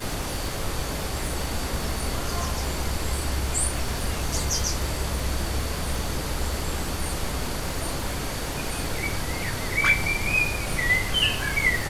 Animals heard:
Yellow-backed Oriole